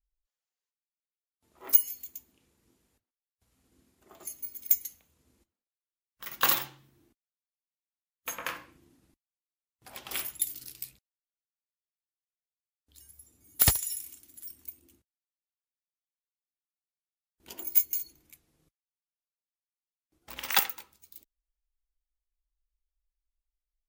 Metallic Keys
noise, metallic